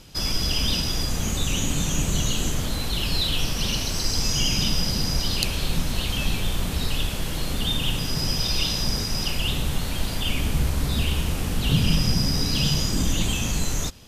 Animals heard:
Black-and-white Warbler, Black-throated Blue Warbler, Dark-eyed Junco, Ovenbird, Red-eyed Vireo, White-throated Sparrow